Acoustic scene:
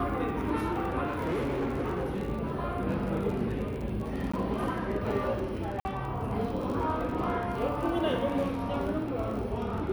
crowded indoor